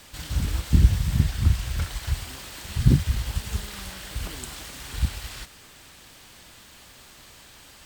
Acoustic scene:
park